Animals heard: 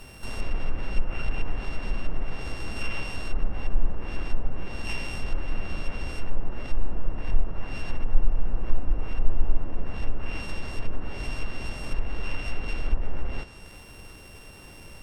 Blue-headed Vireo, Red-eyed Vireo